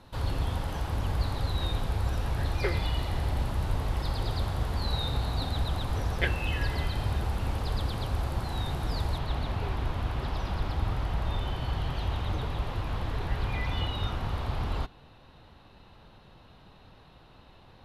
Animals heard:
American Goldfinch, Red-winged Blackbird, Wood Thrush